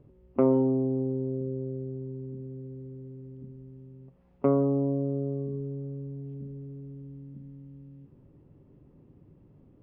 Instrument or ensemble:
electric guitar